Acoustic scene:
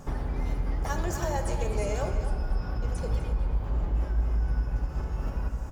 car